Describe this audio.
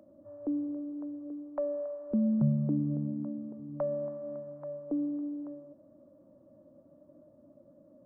Project Nine - Time is of the Essence: Minimalist Tune
"Project Nine" is a sparse yet melodic minimalist tune that was written to be used in sequences where time is of the essence.
Thank you for listening.
APPLY THE FOLLOWING CREDIT IF THIS TRACK IS USED IN YOUR PRODUCTION:
📜 USAGE RIGHTS AND LIMITATIONS:
🎹 ABOUT THE ARTIST:
Creatively influenced by the likes of Vangelis, Jean Michel Jarre, KOTO, Laserdance, and Røyksopp, Tangerine Dream and Kraftwerk to name a few.
First and foremost, I would like to show my gratitude to you! My music would be meaningless if it weren't for you.
Take care, and I hope you enjoy this composition!
atmospheric, synth-pads, soundscape, lo-fi, synth, minimalist